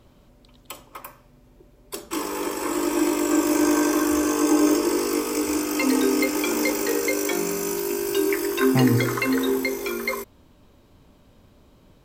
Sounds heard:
coffee machine, phone ringing, running water